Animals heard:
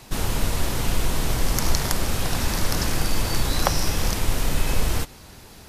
Black-throated Green Warbler, Red-breasted Nuthatch